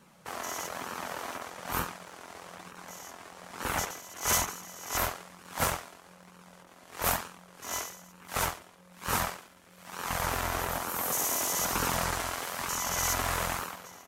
Electromagnetic Waves on a Macbook Pro
This is the sound of electromagnetic waves from a Macbook Pro.
Design, Electromagnetic, Glitchy, Noise, scientific, SciFi, Sound, Static, Waves